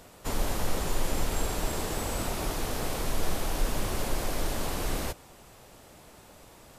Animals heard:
Golden-crowned Kinglet